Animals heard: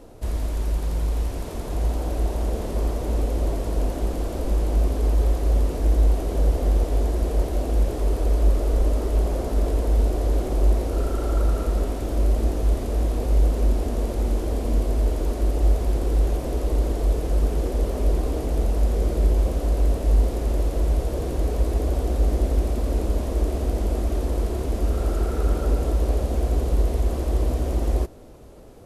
Downy Woodpecker